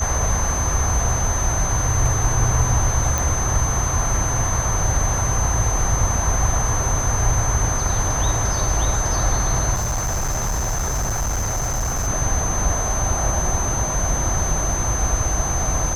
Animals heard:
American Goldfinch